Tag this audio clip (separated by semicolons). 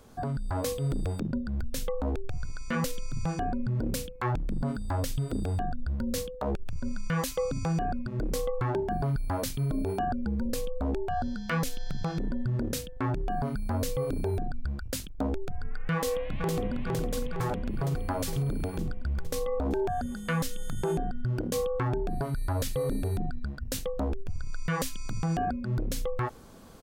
beat; electronic; drum; drums; modular; glitch; synth; digital; noise; synthesizer; bass; loop